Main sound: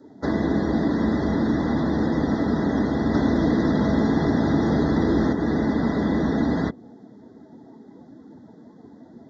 fan